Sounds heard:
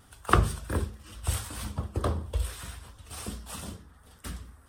footsteps